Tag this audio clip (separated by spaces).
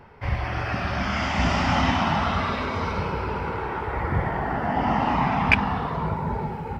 highway traffic car noise